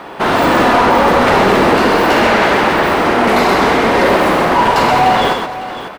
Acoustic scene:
subway station